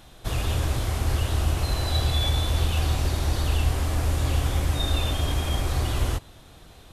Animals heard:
Black-capped Chickadee, Red-eyed Vireo